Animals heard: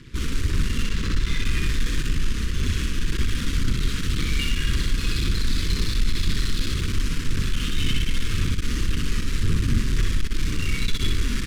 Black-and-white Warbler, Hermit Thrush, Ovenbird, Wood Thrush